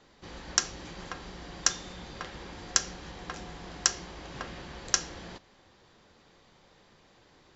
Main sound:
valve